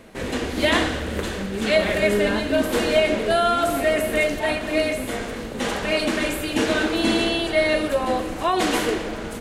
female voice selling lottery tickets in Sierpes St, Seville. Recorded with Olympus LS10, with internal mics. This sound was registered during the filming of the documentary entitled 'El caracol y el laberinto' (The Snail and the labyrinth), directed by Wilson Osorio for Minimal Films